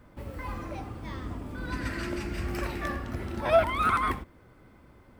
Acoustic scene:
park